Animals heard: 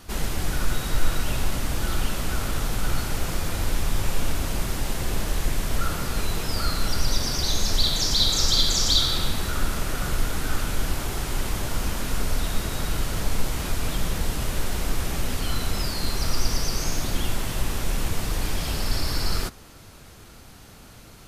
American Crow, Black-throated Blue Warbler, Ovenbird, Pine Warbler, Red-eyed Vireo